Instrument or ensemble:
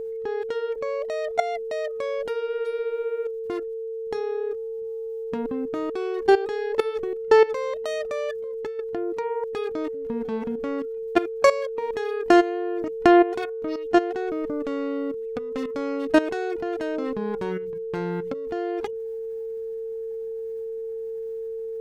acoustic guitar